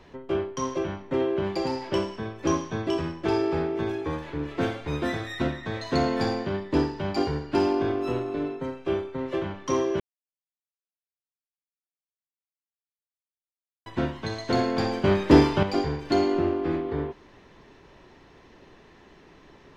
Rogue Strings Rag
Dominic is weird. He can usually keep it together. Not today.
Although I'm always interested in hearing new projects using this loop!
cartoon, chaos, fragment, insane, insanity, motif, music, piano, rag, ragtime, rogue, strings, weird, xylophone